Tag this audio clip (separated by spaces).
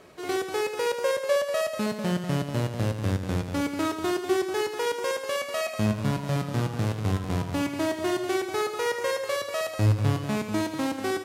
ambient Blofeld drone eerie evolving experimental pad soundscape space wave waves